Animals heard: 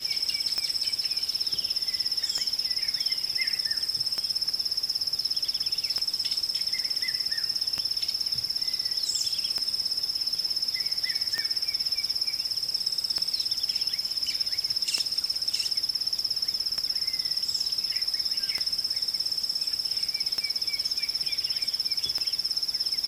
Red-chested Cuckoo, White-browed Sparrow-Weaver